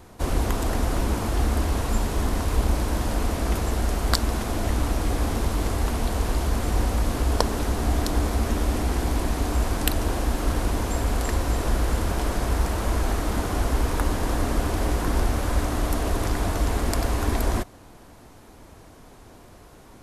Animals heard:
Black-capped Chickadee